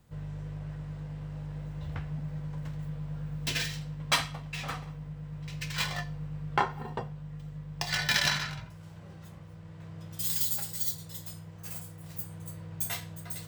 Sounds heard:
cutlery dishes, microwave, wardrobe drawer open close